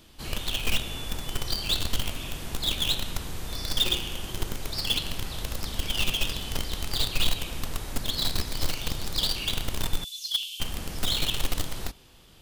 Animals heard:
Black-capped Chickadee, Chestnut-sided Warbler, Ovenbird, Red-eyed Vireo